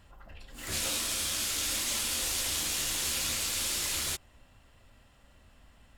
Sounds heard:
running water